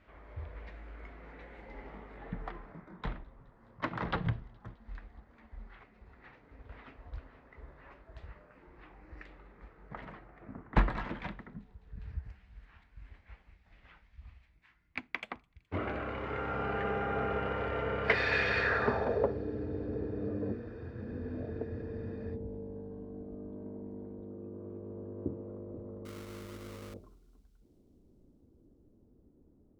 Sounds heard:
coffee machine, footsteps, running water, window open close